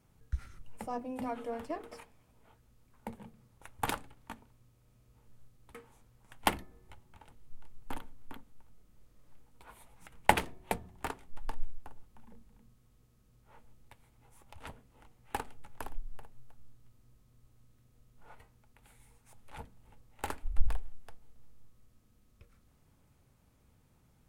closing-door thump shut